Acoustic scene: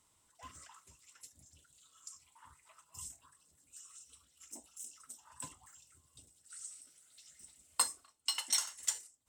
kitchen